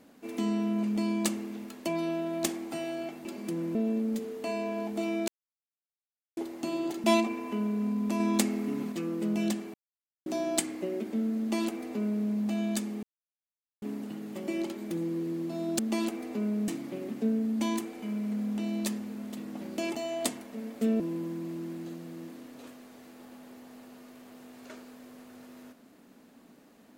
Uneek guitar experiments created by Andrew Thackray